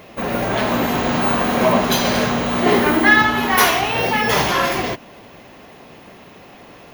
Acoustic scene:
cafe